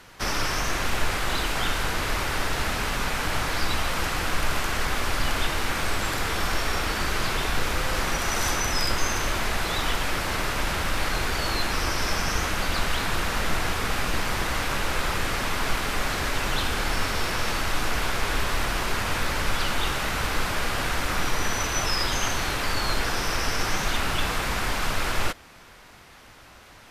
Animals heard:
Black-throated Blue Warbler, Black-throated Green Warbler, Red-eyed Vireo